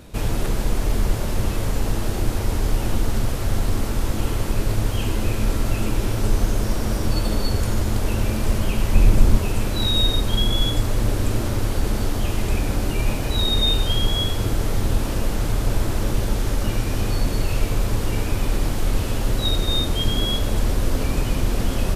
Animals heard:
American Robin, Black-capped Chickadee, Black-throated Green Warbler